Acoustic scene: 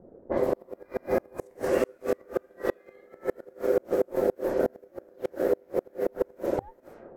residential area